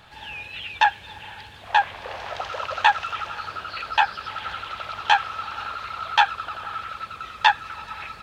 Nokikana / Coots calling on a lake in the spring, some waterbirds, wings, water sounds, small birds in the bg (Fulica altra)
Nokikanat ääntelevät järvellä, kevät, toinen vastaa lopussa, vesilintuja, siivet, veden ääniä. Taustalla pikkulintuja. (Fulica altra).
Paikka/Place: Suomi / Finland / Lohja, Lohjansaari, Maila
Aika/Date: 21.05.2000
Water, Luonto